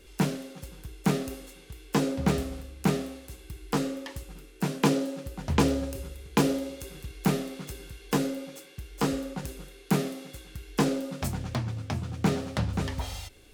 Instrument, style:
drum kit, rock